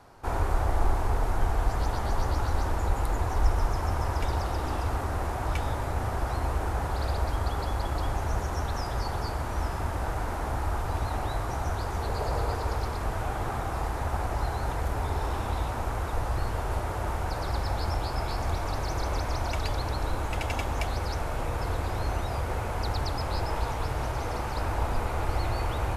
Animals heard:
American Goldfinch, unidentified bird